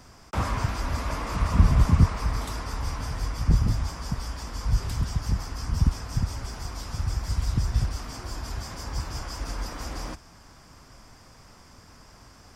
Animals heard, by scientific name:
Cicada orni